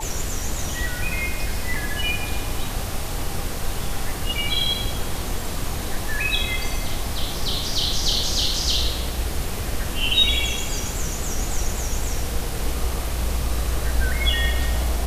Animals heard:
Black-and-white Warbler, Ovenbird, Wood Thrush